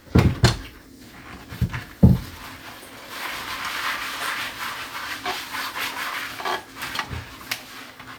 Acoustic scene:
kitchen